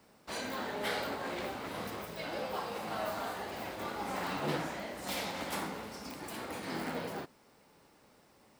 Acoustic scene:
cafe